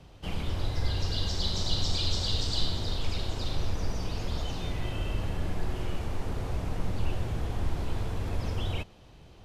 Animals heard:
Chestnut-sided Warbler, Ovenbird, Red-eyed Vireo, Wood Thrush